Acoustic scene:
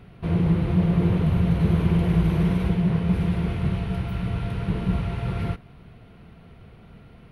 subway